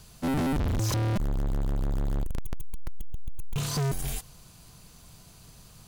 glitch farm 001
one sample run through lots of effects, but a large part of the sound is made by running the sample at really fast repetitions, so fast it just becomes a tone. That and making the sound repeat in fractions (?) or something like that. Like one trigger is 5 times and then the next is 3 times in the same space of time. etc
created by mangling a sample in Reaper's JS scripting language
digital, glitch, noise